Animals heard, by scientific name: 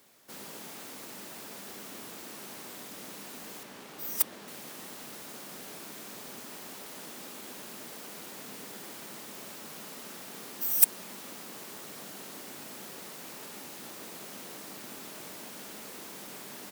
Poecilimon pseudornatus